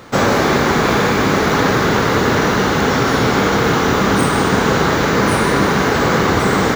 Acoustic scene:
subway station